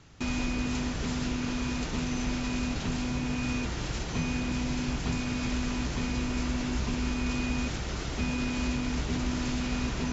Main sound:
slide rail